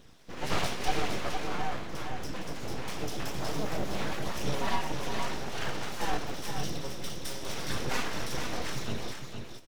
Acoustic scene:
restaurant